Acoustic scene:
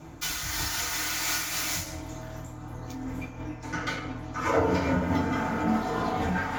restroom